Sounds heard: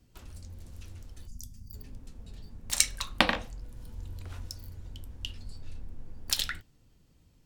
water, splash and splatter, liquid